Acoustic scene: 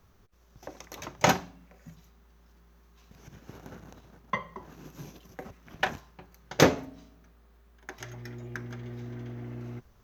kitchen